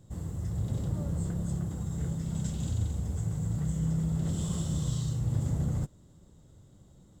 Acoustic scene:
bus